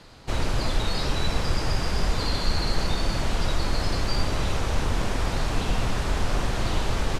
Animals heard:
Red-eyed Vireo, Winter Wren